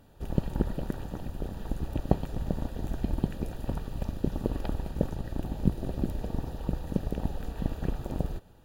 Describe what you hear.
Lava Loop 1
A slowed down and heavily edited recording of a chemical boiling I recorded in my chemistry class. Sounds like a medium-sized volume of lava. Loops perfectly.
Recorded with a Zoom H4n Pro on 08/05/2019.
Edited in Audacity
heat, fire, subterranean, bubbling, boil, flame, hot, volcano, fireball, burn, magma, lava